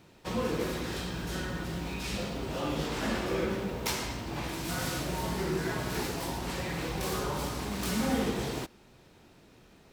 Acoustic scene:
cafe